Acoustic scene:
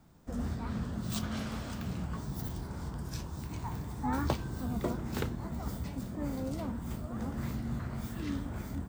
park